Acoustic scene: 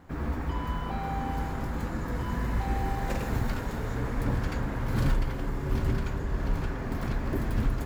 bus